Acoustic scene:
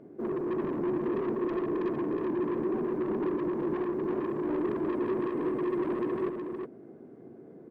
subway